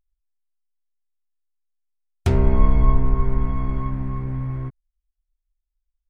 FILM SCORE
Made with Garageband for 30 minutes. You can use this for trailers and intros or whatever it can be. It's sort of dramatic/suspenseful. Only used my keyboard to make this.
bass, cinematic, digital, drama, drum, film, Garageband, intro, movie, orchestra, piano, score, synth, trailer, violin